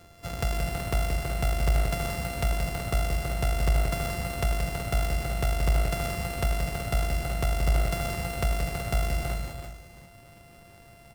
drum with a bunch of reverb
drum, dub